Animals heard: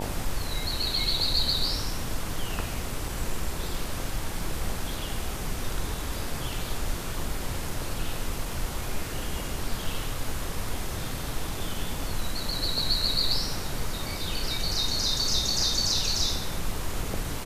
Black-capped Chickadee, Black-throated Blue Warbler, Ovenbird, Red-eyed Vireo